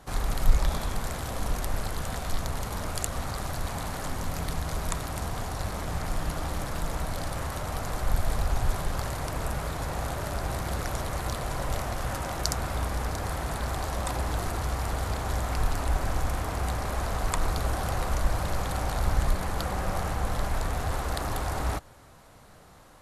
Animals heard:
Red-winged Blackbird